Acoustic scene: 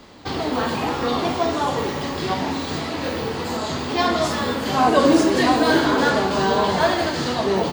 cafe